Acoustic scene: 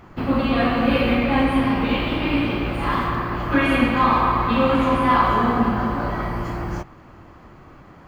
subway station